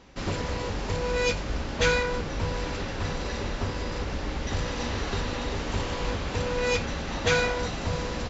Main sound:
slide rail